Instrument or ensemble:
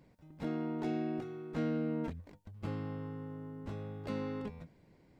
acoustic guitar